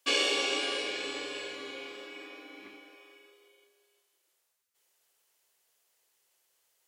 ZildjianKCustom20MediumRideCymbalWash
Zildjian K Custom 20 Inch Medium ride cymbal sampled using stereo PZM overhead mics. The bow and wash samples are meant to be layered to provide different velocity strokes.